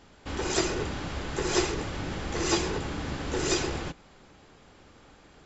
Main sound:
slide rail